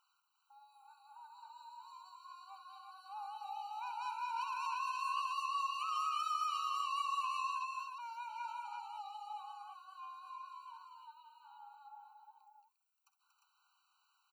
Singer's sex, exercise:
female, scales